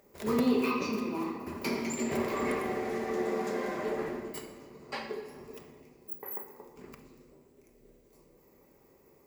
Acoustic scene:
elevator